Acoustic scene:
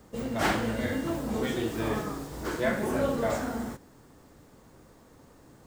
cafe